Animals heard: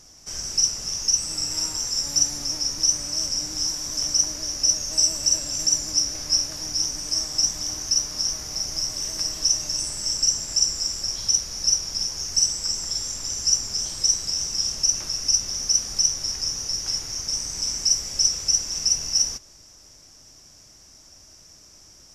Black-faced Antthrush, unidentified bird